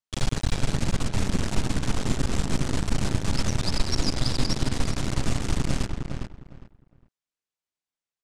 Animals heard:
Common Yellowthroat, Golden-crowned Kinglet, Hermit Thrush